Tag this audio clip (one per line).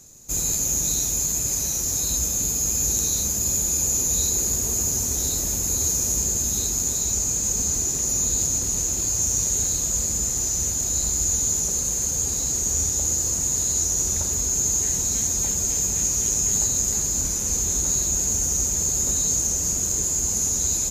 insects
rica
costa
nature
bugs
crickets
ambience
field-recording
night